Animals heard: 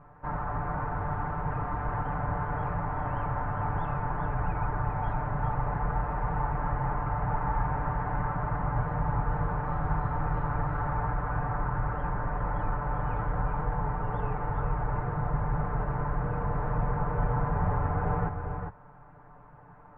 American Robin, Chestnut-sided Warbler, Ovenbird